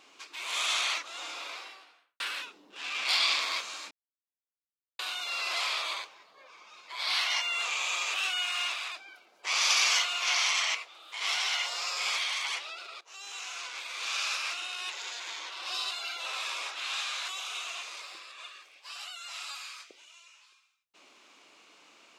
Corellas screeching
Australian Corella birds screeching away.
Australia, Australian, birdcall